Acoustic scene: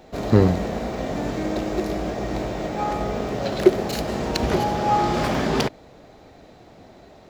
cafe